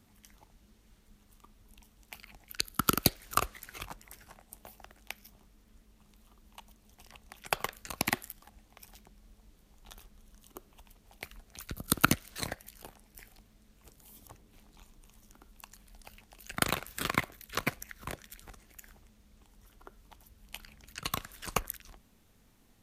Dog Eating Individual Treats - Crunch Crunch Crunch
Recorded on an iPhone right next to his mouth, but excellent quality.
Nice quiet background noise too.
Great chomping noise.....Nom nom nom nom.
treats, crunch, dog, chomp, eating, individual